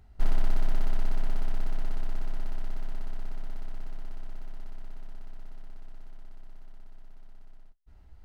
01 C0 sine freehand
Some C0 16.35Hz sine drawed in audacity with mouse hand free with no correction of the irregularities, looping, an envelope drawed manually as well, like for the original graphical Pixel Art Obscur principles, except some slight eq filtering.
audacity, beep, C0, computer, do, electronic, experimental, glitch, handfree, harsh, lo-fi, mouse, noise, sine, sine-wave, ut, waveform